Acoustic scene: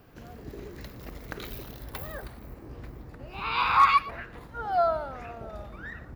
park